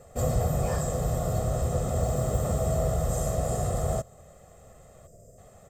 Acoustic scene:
subway